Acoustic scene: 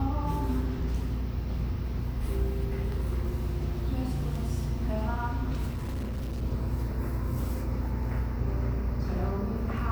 cafe